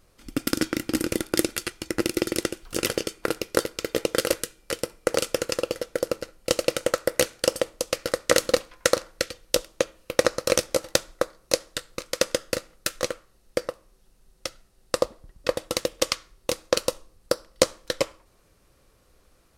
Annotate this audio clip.
a close up recording of popcorn popping in a metal pot on an open burner
close-up, loud, metal, open, popcorn, popping, pot, stove-top